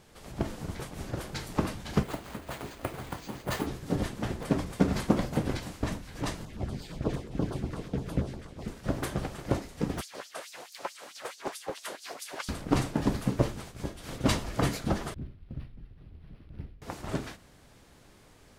Someone thrashing in a bed.